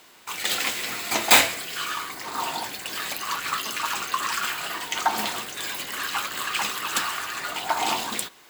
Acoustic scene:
kitchen